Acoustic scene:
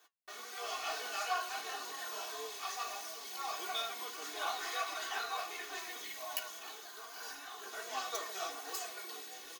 crowded indoor